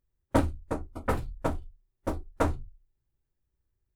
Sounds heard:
knock, wood, door, domestic sounds and home sounds